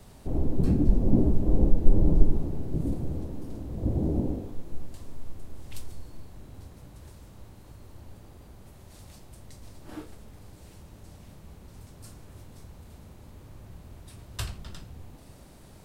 A couple of thunder claps and rumbles recorded around midsummer in London, at about 5 AM.
nature, thunder, thunderclap